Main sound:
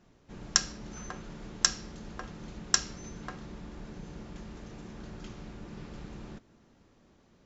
valve